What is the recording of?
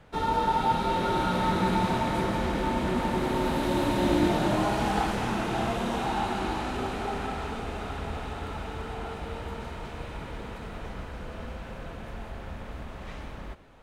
S-bahn train leaving station. Recorded Sept 3 2018 in Berlin, DE with Zoom H4N.
bahn, berlin, depart, far, fi, field-recording, german, leaving, rail, sci, station, Train